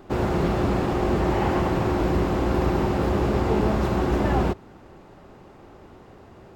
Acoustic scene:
subway